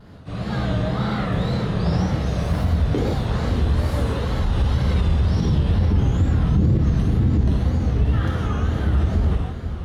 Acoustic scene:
residential area